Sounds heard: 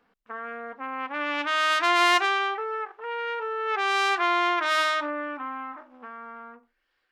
trumpet, brass instrument, musical instrument, music